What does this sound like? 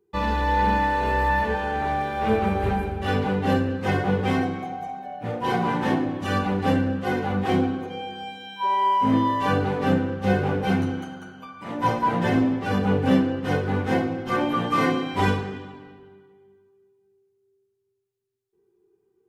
ashton manor stings
ashton, stings, manor